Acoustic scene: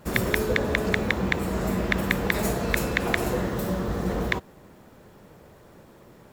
cafe